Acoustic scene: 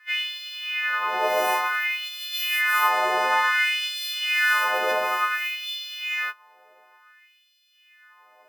bus